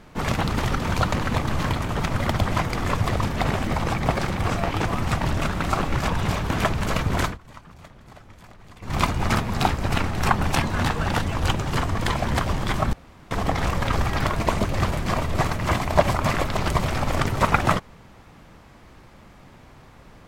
horses to the gate in mud
This is the sound of horses walking by at Arapahoe Park in Colorado. It just finished raining so the track is now listed as sloppy and you can hear how muddy it is. The crowd sounds are relatively quiet.
track, race, crowd, horse-racing